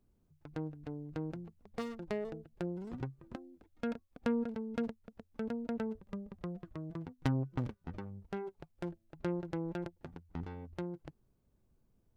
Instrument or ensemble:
acoustic guitar